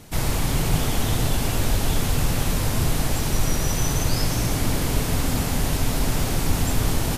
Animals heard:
Black-throated Green Warbler, Purple Finch